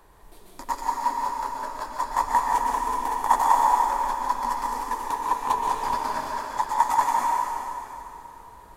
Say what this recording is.
mySound Sint-Laurens Belgium Bekertje
Sounds from objects that are beloved to the participant pupils at the Sint-Laurens school, Sint-Kruis-Winkel, Belgium. The source of the sounds has to be guessed.
Bekertje, Belgium, mySound, Sint-Kruis-Winkel